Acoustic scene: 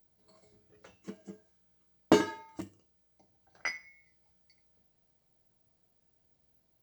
kitchen